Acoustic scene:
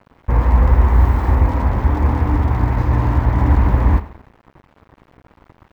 elevator